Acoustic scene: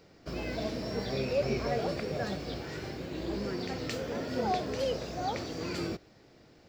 park